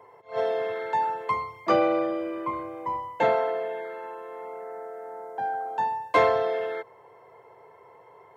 Lofi Piano Loop 80 BPM(2)
pack, piano